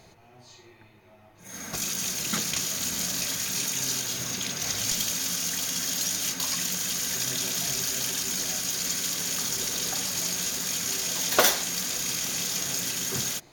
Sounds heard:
cutlery dishes, running water